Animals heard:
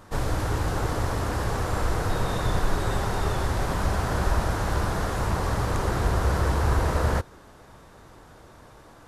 Blue Jay